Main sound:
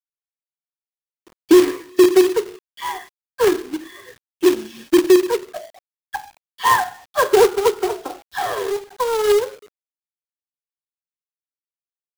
laughter